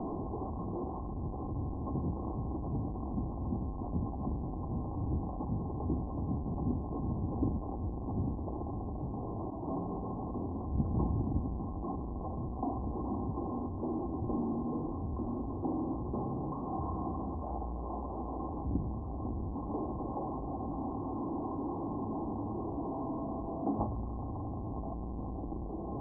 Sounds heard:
door open close, footsteps